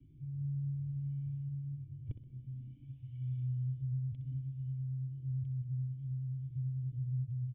Labial Dub
Bass notes created with the Aethereal VST.
Effects: ASIO sound card bugs, echo, reverb.
After recording, the shape has been inverted
dark, darkness, osc, shape, sorrow